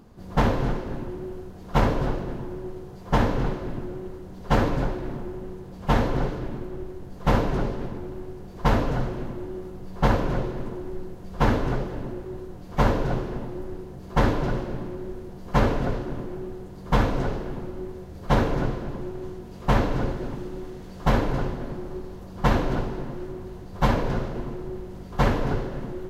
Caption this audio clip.
Fra mit vindue
Construction work recorded from my window summer 2006
bang, banging, construction, field-recording, hammering, hangover, industrial, loud, repetitive, trance, work